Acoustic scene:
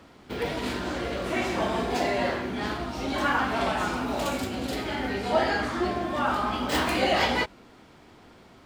cafe